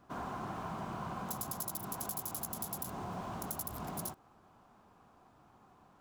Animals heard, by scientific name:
Chorthippus corsicus